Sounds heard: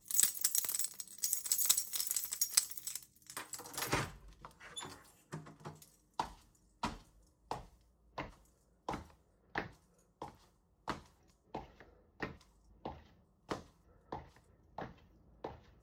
door open close, footsteps, keychain